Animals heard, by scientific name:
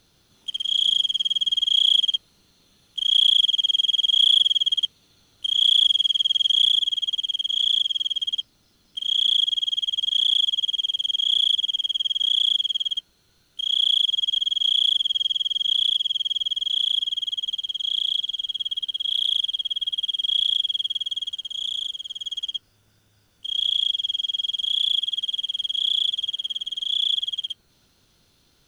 Teleogryllus mitratus